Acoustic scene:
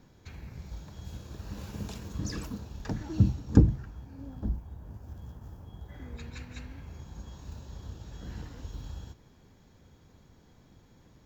park